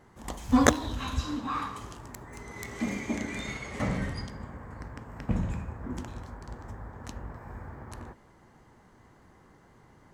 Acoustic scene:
elevator